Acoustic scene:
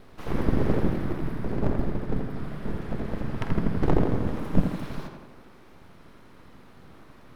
residential area